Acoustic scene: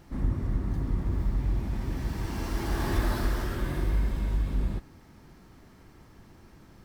car